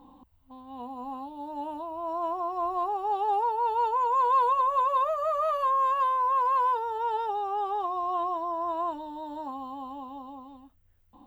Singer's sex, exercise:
female, scales